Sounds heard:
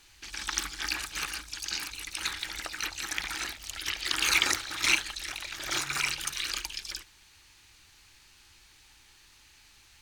water